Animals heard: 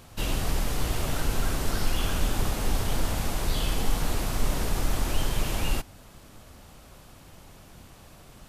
Red-eyed Vireo, Scarlet Tanager